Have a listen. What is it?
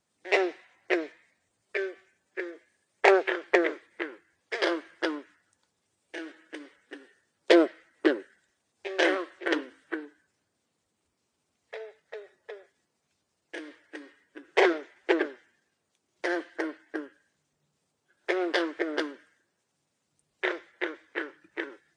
Green frog, croaking
Green frog croaking
croak, frog, green, ribbit